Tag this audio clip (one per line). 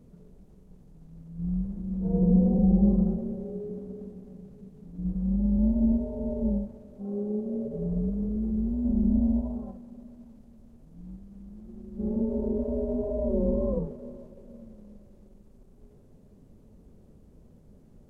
dish
low
pitched
processed
space
water
whale